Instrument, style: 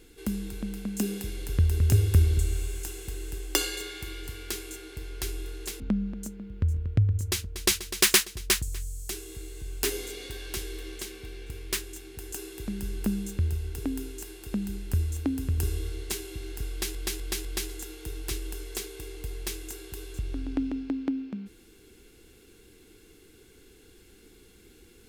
drum kit, latin